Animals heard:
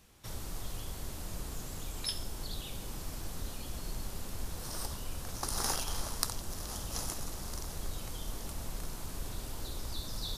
Blackburnian Warbler, Hairy Woodpecker, Ovenbird, Red-eyed Vireo